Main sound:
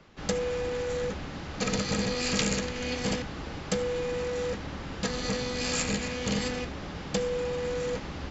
slide rail